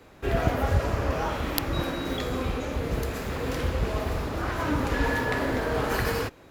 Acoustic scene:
subway station